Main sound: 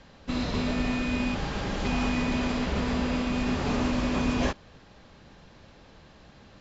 slide rail